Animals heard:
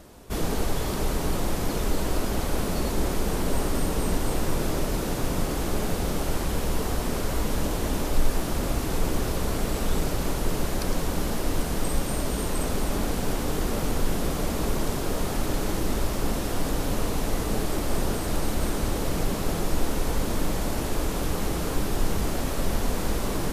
Blackpoll Warbler, Winter Wren